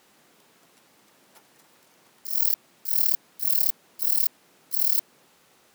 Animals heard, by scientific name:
Rhacocleis buchichii